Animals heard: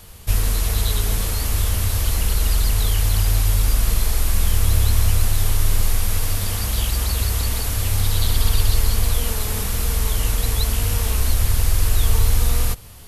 Eurasian Skylark, Hawaii Amakihi